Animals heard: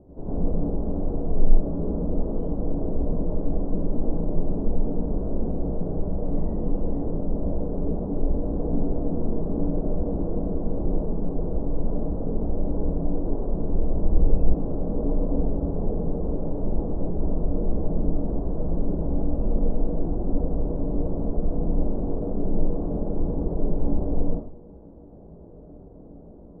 Hermit Thrush